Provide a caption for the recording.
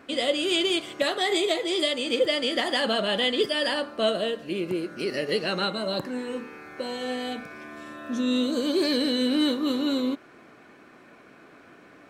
Carnatic varnam by Ramakrishnamurthy in Sahana raaga
Varnam is a compositional form of Carnatic music, rich in melodic nuances. This is a recording of a varnam, titled Karunimpa Idi, composed by Tiruvotriyur Thiyagaiyer in Sahana raaga, set to Adi taala. It is sung by Ramakrishnamurthy, a young Carnatic vocalist from Chennai, India.
carnatic-varnam-dataset, iit-madras, carnatic, music, compmusic, varnam